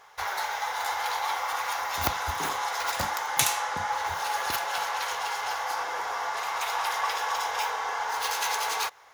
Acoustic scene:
restroom